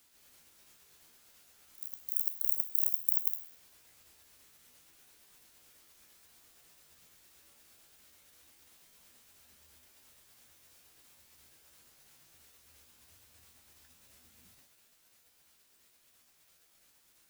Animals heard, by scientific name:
Barbitistes yersini